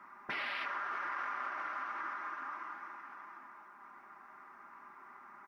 EL MAD CAT